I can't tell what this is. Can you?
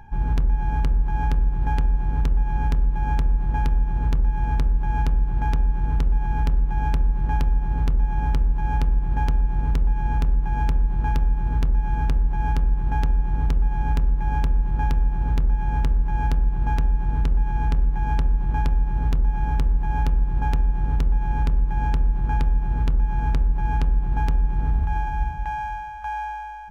techno music loop